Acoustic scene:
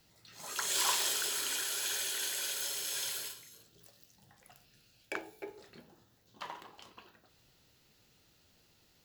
restroom